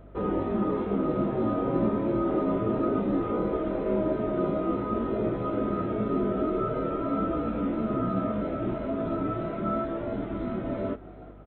Ambience Space
This is the ambient sound of a space port or something similar